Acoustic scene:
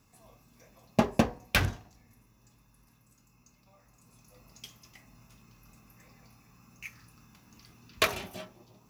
kitchen